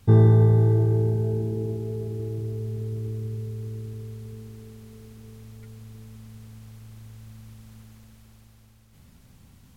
yamaha Am7
Yamaha acoustic guitar strum with medium metal pick. Barely processed in Cool Edit 96. First batch of A chords. Filename indicates chord.
acoustic, am7, free, guitar, minor, sample, sound, yamaha